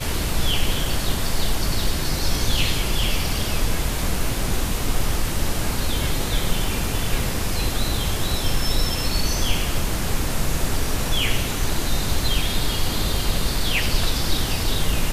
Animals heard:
Black-throated Blue Warbler, Black-throated Green Warbler, Ovenbird, Veery